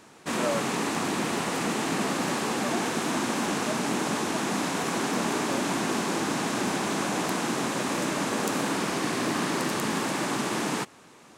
At medium distance, noise of a waterfall. Some talk can also be heard. PCM-M10 recorder, with internal mics. Recorded on the Brazilian side of the Iguazú waterfalls.
field-recording, river, stream, water, waterfall